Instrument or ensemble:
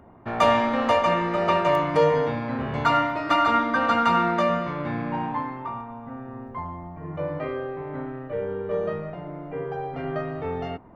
solo piano